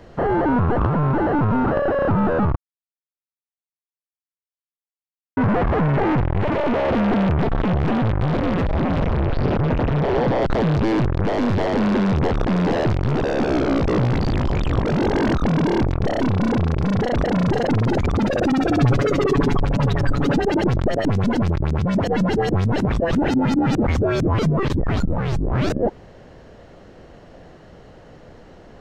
This is noise generated by 20 different LFOs on a single oscillator. Some are very high frequency , some are low. The overall sound sort of sounds like ring modulation and can be used as some crazy sci-fi background noise.
am, analog, harsh, noise, random, sci-fi